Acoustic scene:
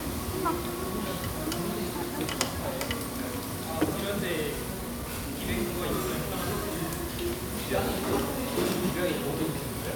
restaurant